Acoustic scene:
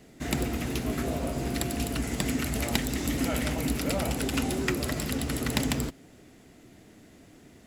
crowded indoor